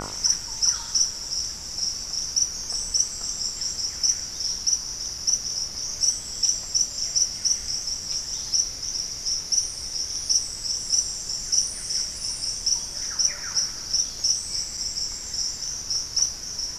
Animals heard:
Black-faced Antthrush, Buff-breasted Wren, Plumbeous Pigeon, Thrush-like Wren, White-bellied Tody-Tyrant, Yellow-rumped Cacique